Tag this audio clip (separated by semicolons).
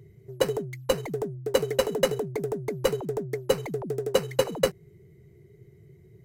e; love; l; deathcore; t; k; pink; y; fuzzy; o; h; processed; glitchbreak